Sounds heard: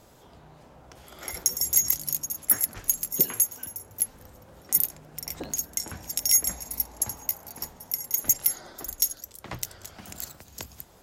footsteps, keychain